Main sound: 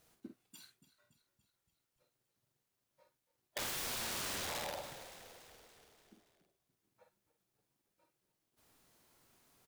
sigh